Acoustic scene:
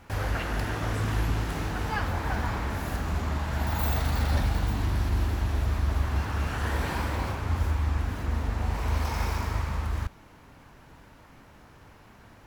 street